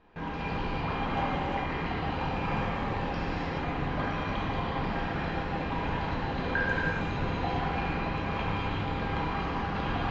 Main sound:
pump